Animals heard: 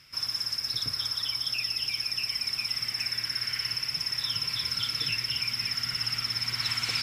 White Helmetshrike